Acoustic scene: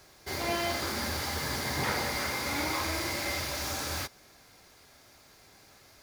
restroom